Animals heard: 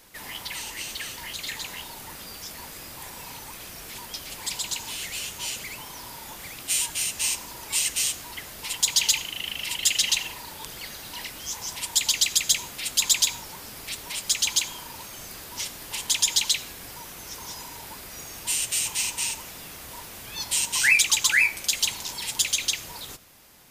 Rattling Cisticola